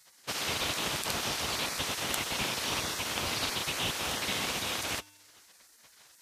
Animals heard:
American Robin, Red-eyed Vireo